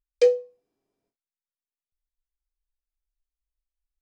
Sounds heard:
cowbell, bell